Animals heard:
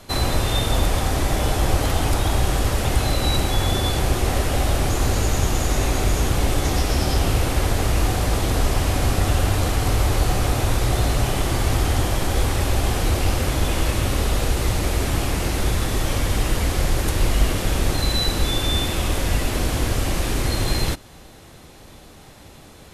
Black-capped Chickadee